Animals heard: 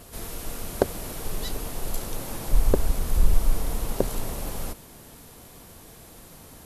Hawaii Amakihi